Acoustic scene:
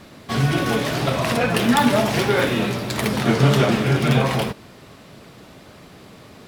crowded indoor